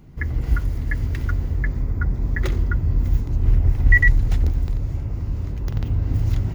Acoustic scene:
car